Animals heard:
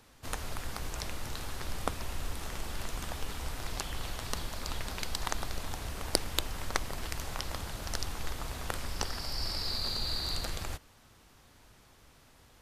Ovenbird, Pine Warbler